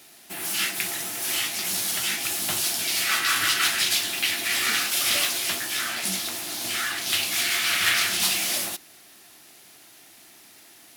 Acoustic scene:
restroom